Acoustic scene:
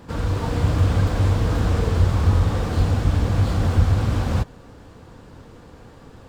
bus